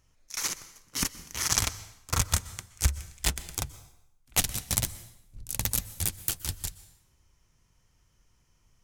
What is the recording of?
Unwinding scotch-tape. You could hear the crackle and low-frequency sound of the tape vibrations.
Mic: Pro Audio VT-7
ADC: M-Audio Fast Track Ultra 8R
scotch-tape, unwind